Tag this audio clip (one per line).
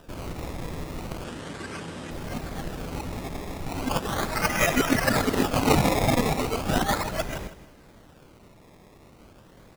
fx
noise
reversed